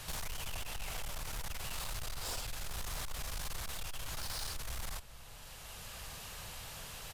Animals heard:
Red-eyed Vireo, Scarlet Tanager